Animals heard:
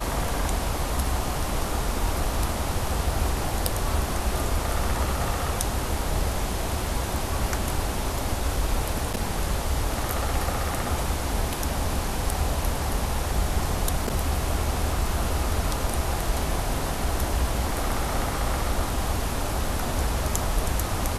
Downy Woodpecker